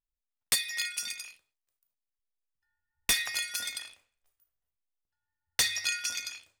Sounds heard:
shatter, glass